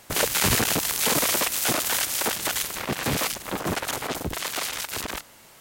Long Woosh Glitchy Fx
Long woosh effect with glitches
abstract, effect, electronic, freaky, future, fx, glitch, noise, sci-fi, sfx, sound, sounddesign, soundeffect, strange, swhish, swish, swoosh, swosh, weird, whoosh, woosh